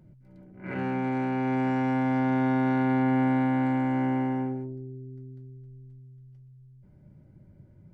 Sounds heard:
bowed string instrument, musical instrument, music